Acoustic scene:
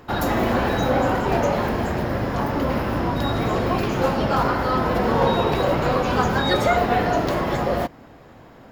subway station